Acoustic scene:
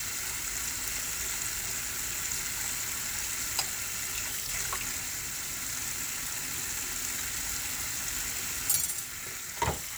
kitchen